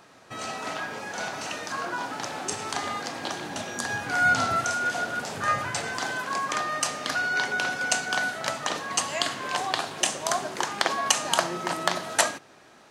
20100402.Brugge.street.03
street ambiance in Brugge (Bruges, Brujas), with horse cart passing close, voices in different languages, and street musician playing a 'funky' violin. Some wind noise. Olympus LS10 internal mics.